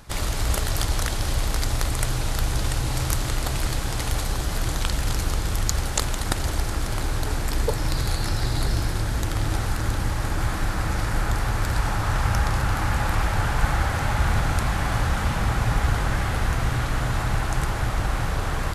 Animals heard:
Common Yellowthroat